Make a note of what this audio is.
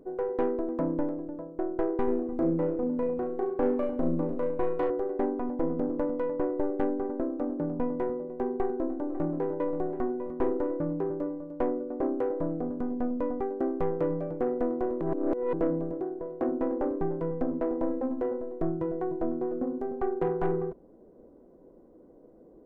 A thing I made from Otomata. It is a free sound maker.
pop, intro, tune